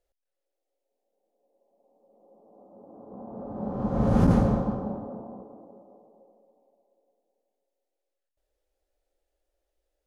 A synthetic Whoosh sound that can be used for movement for a swing or slow motion effect.
wish, whoosh, air, motion, slow, swing, woosh, sound, swoosh